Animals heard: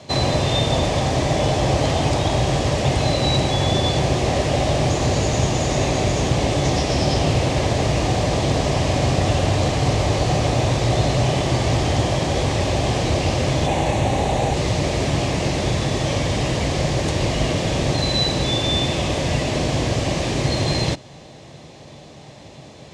Black-capped Chickadee